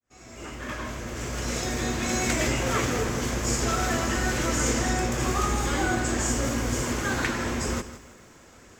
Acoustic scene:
restaurant